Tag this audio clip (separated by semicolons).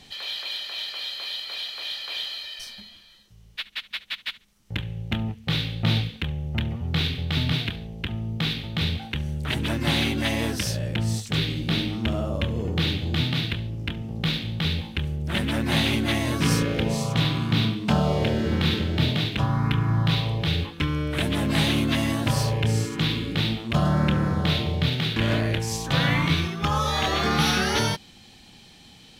strange; clown; music